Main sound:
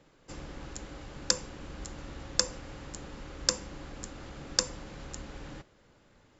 valve